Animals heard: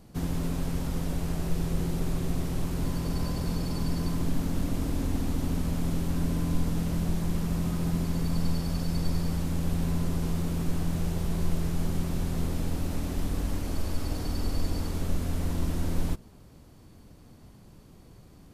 Dark-eyed Junco